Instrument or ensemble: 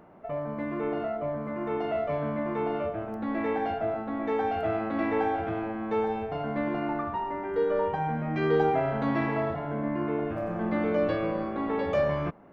solo piano